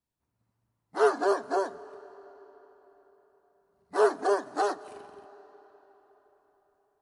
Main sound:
dog bark